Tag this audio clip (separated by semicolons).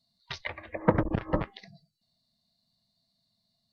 Blocked; Field-Recording; Microphone; Technology; White-Noise; Mic; Foley; Effect; FX; Public; Glitch; Abstract; School